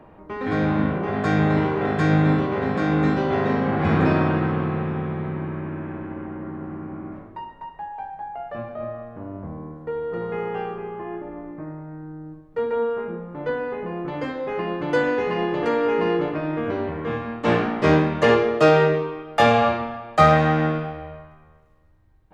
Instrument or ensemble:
solo piano